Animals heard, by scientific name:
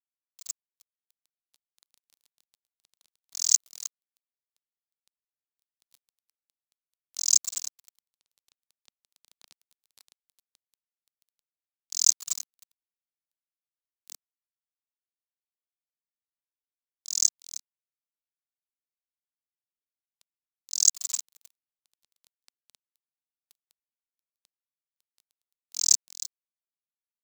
Lluciapomaresius stalii